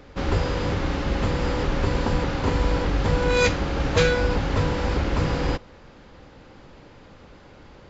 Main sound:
slide rail